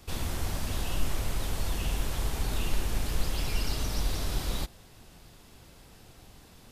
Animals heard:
Chestnut-sided Warbler, Magnolia Warbler, Mourning Warbler, Red-eyed Vireo